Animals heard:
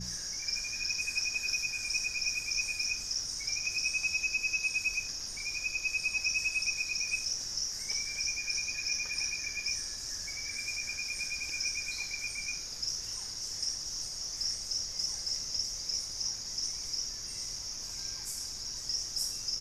Barred Forest-Falcon, Buff-throated Woodcreeper, Gray Antbird, Hauxwell's Thrush, unidentified bird